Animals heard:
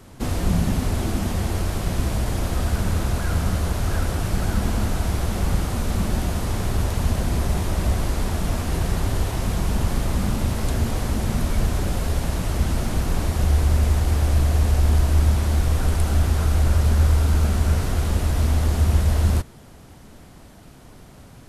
American Crow